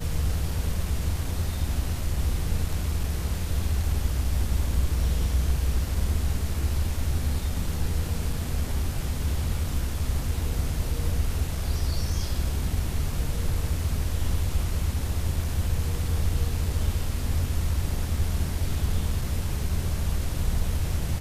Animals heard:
Magnolia Warbler